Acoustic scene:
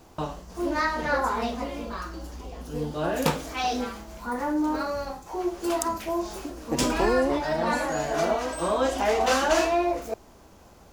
crowded indoor